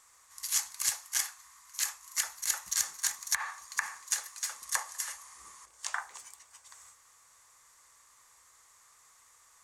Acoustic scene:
kitchen